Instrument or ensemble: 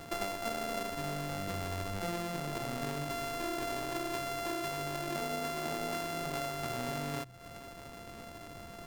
solo piano